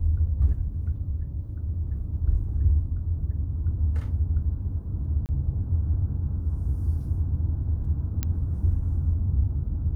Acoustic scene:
car